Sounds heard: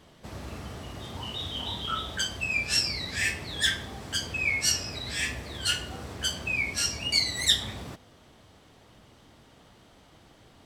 bird, wild animals, animal